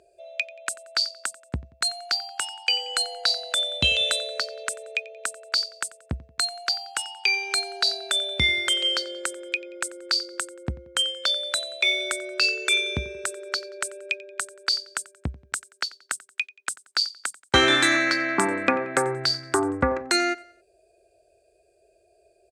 Biking The West Side [full tune]
This is a cute little beat I made for a podcast project for school.
This was created in Garageband v10.3.4, with beat machine, clav, synth bass, and glockenspiel software instruments.
Thanks!
105-bpm, beat, beat-machine, cheery, clav, cute, drum, drum-loop, glockenspiel, happy, lofi, loop, rhythm, small, sweet